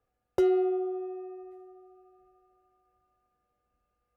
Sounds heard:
dishes and pots and pans, domestic sounds and home sounds